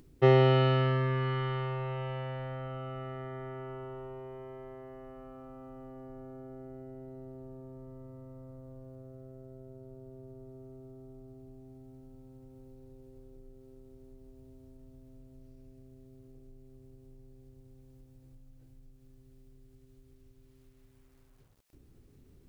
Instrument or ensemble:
grand piano